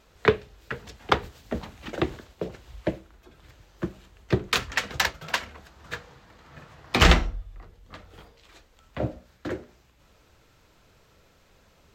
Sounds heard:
door open close, footsteps